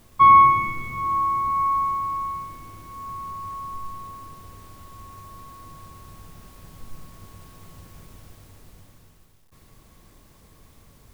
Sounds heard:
piano, keyboard (musical), musical instrument, music